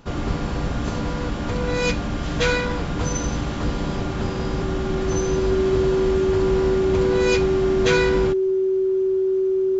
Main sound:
slide rail